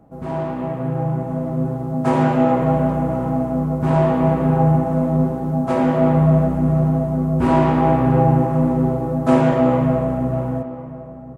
St. Petersglocke.
This is the largest bell of kolner dom, in germany,videotaped and edited to make it sound(record it the video myself with a blackberry phone!)
bell, cologne, glocke